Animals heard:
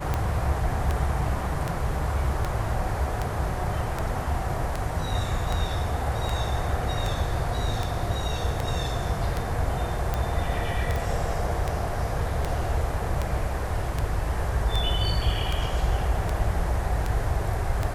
Blue Jay, Song Sparrow, Wood Thrush